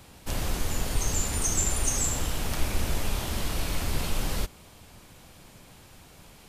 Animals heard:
Blackburnian Warbler, Red-eyed Vireo